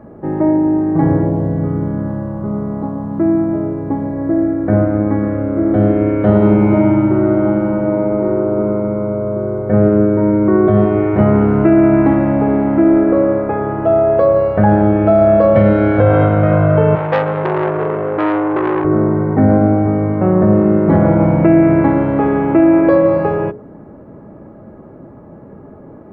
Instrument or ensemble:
solo piano